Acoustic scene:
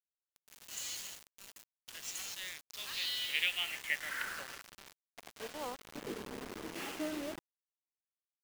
cafe